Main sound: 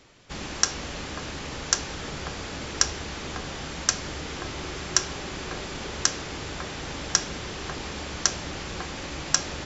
valve